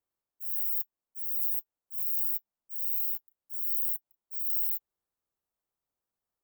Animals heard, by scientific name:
Uromenus brevicollis